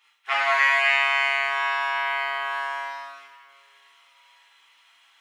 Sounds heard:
wind instrument and woodwind instrument, musical instrument, music